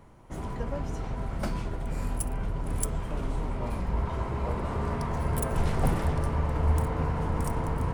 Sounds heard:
bus, motor vehicle (road), vehicle